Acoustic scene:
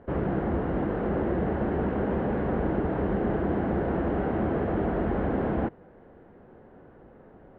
subway